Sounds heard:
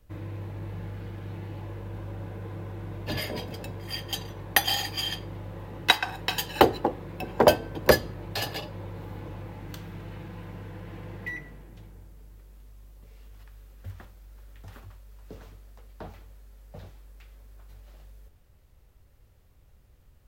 cutlery dishes, footsteps, microwave